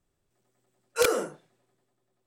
Patrick's Grunt
grunt, sound, patrick